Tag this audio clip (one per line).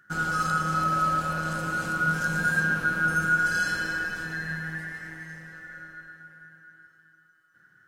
windy
mongolian
atmosphere
chimes